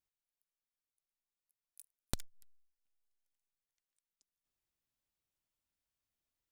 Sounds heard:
crack